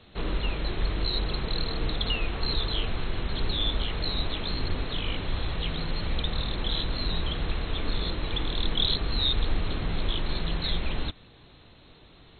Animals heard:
Eurasian Skylark, Hawaii Amakihi